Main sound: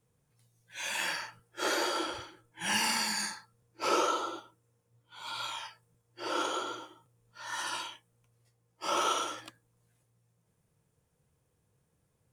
sigh